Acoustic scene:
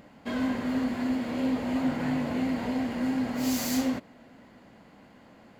cafe